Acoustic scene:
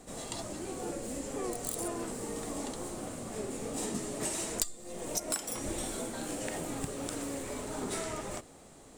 restaurant